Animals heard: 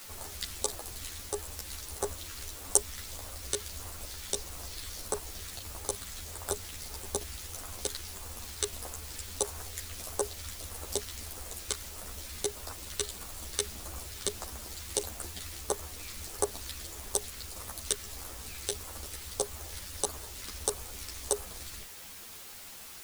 Ovenbird, Veery